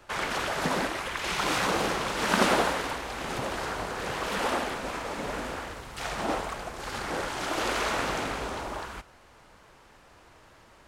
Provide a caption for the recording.
Ambient sounds of sea and people and amusements at Herne Bay, Kent, UK in the last week of July 2021. Things were probably a little quieter than usual because of coronavirus even if the official lockdown ended a week or so earlier.